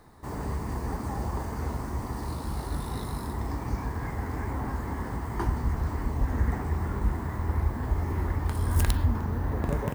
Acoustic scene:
park